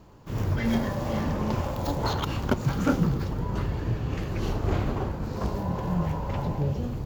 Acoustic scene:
elevator